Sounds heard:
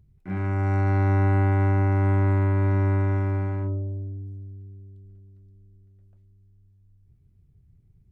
bowed string instrument, musical instrument, music